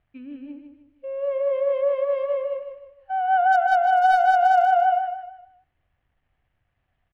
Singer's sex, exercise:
female, long tones